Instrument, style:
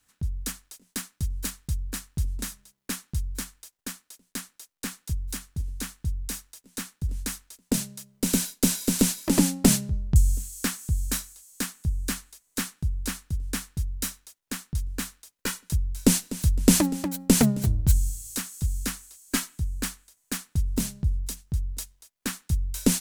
drum kit, neworleans